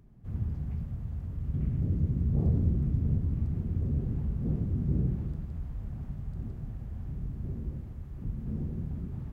Peltikatto kumisee tuulessa, tuuli vinkuu / Tin roof, hollow booming, rumbling in the whistling wind, interior
Pelti kumisee kumeasti vinkuvassa ja puuskittaisessa tuulessa. Sisä.
Paikka/Place: Suomi / Finland / Nummela
Aika/Date: 14.02.2004